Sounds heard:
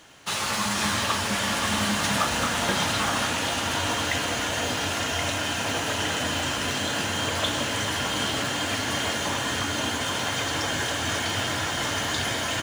running water, toilet flushing